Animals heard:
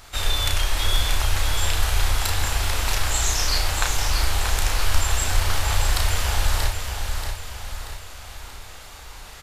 Black-capped Chickadee